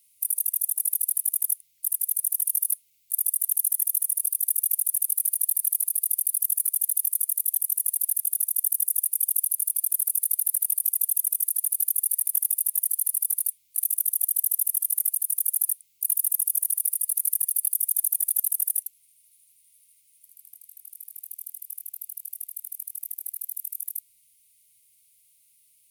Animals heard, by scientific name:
Tettigonia viridissima